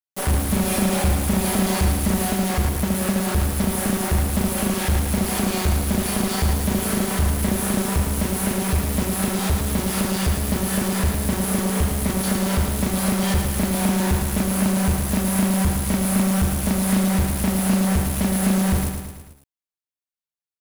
working in the factory
industrial, monotonous, noise